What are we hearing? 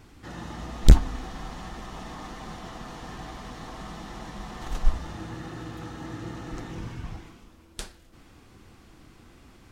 recording of putting a mic in the freezer for few seconds and taking it out